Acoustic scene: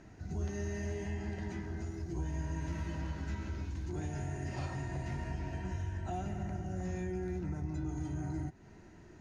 car